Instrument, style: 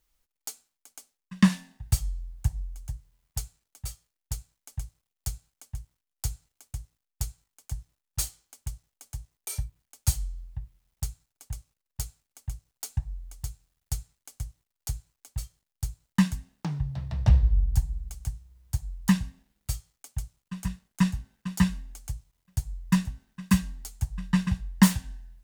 drum kit, jazz